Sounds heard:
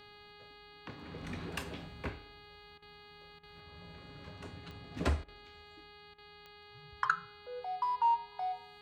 phone ringing, wardrobe drawer open close